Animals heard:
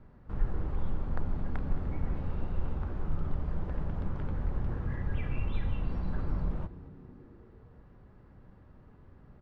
Blue-headed Vireo, Red-winged Blackbird, Swainson's Thrush, Yellow-rumped Warbler